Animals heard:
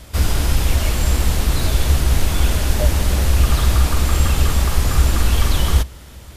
Blue-headed Vireo, Cedar Waxwing, Yellow-bellied Sapsucker